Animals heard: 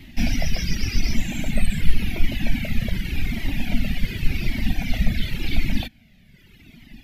Black-throated Blue Warbler, Blackburnian Warbler, Ovenbird, Yellow-bellied Sapsucker